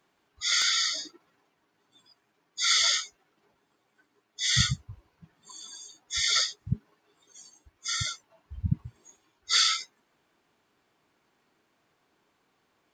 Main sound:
sigh